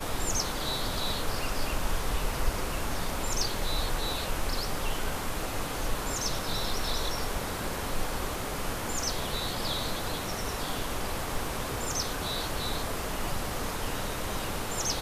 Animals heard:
Dusky Flycatcher, Green-tailed Towhee, Mountain Chickadee